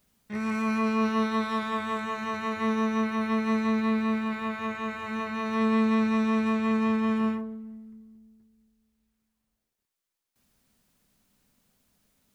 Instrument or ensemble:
cello